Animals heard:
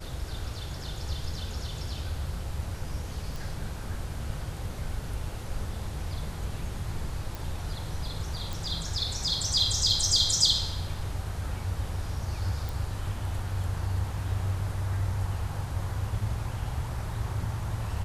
Ovenbird